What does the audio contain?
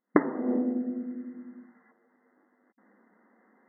High Tom Of God Wet 004
tom, kit, set, drumset, pack, realistic, high, drum